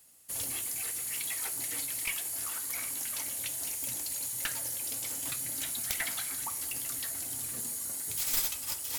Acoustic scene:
kitchen